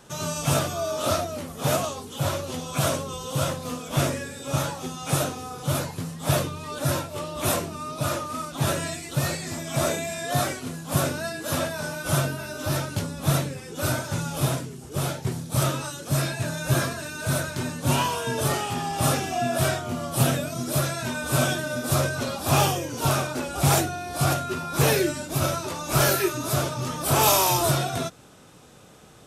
Islamic Zikr sufi Nakshibandi
Recoding made in Turkey of a Sufi religious ceremony.
nakshibandi haqqani dergah sufis made zikr, referred to Allah
Allah, islamic, Nakshibandi, referred, song, sufi